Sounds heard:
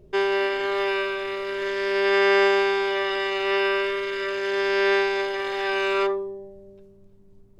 bowed string instrument, musical instrument, music